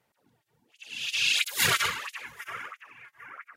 A "transition noise" used between sound clips in a radio promo. This is actually just a sound made with my mouth that has been distorted and phased.